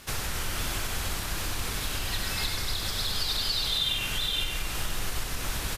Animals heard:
Ovenbird, Veery, Wood Thrush